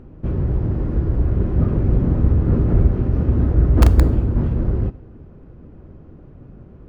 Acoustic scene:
subway